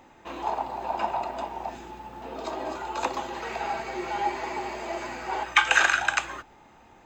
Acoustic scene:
cafe